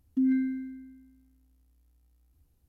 Fm Synth Tone 04